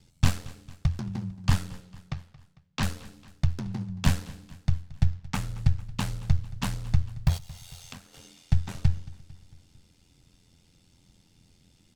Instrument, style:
drum kit, rock